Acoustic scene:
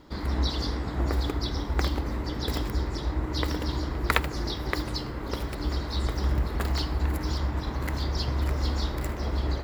park